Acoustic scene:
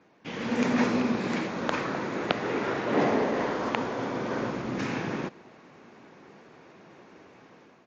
elevator